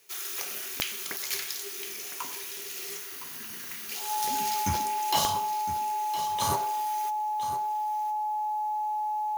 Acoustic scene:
restroom